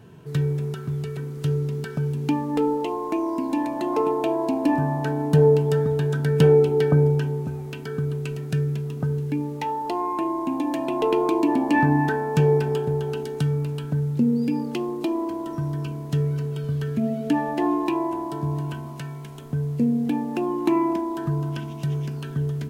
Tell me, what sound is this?
En el taller de Jaime Esquerdo, constructor de hangs.
Suenan las notas y el martilleo sobre la chapa de hierro para afinar el instrumento.
Se puede oír al artesano tocar un poco al final.
Invierno del 2015.
At the workshop of Jaime Esquerdo, hang maker.
Sound of the notes and hammering on the steel plate while tuning the instrument.
You can hear the craftsman play a little at the end.
Winter of 2015.